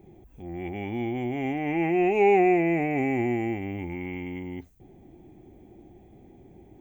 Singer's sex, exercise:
male, scales